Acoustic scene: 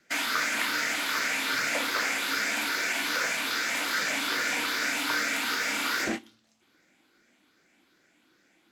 restroom